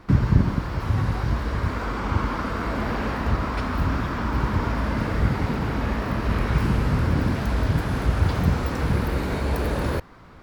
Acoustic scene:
street